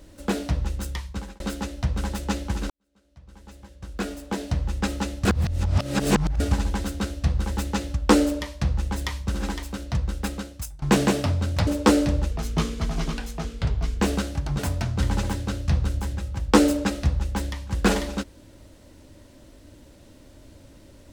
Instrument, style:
drum kit, latin